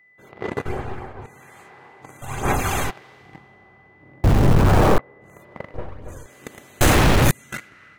Cloudlab 200t V1.2 (Buchla Software Emulation) » 0009 Mix-15
Cloudlab-200t-V1.2 for Reaktor-6 is a software emulation of the Buchla-200-and-200e-modular-system.
Reaktor-6, Buchla-200-and-200e-modular-system, Buchla, 2, Cloudlab-200t-V1